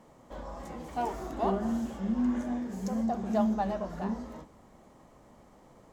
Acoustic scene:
crowded indoor